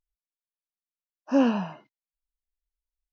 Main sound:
sigh